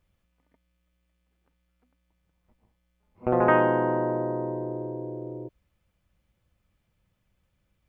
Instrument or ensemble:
electric guitar